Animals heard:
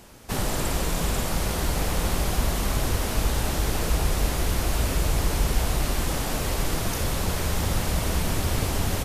Mountain Chickadee